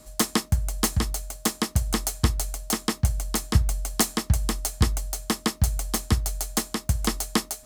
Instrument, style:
drum kit, afrobeat